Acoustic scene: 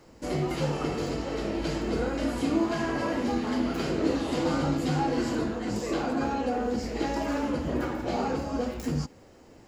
cafe